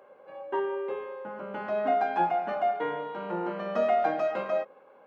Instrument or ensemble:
solo piano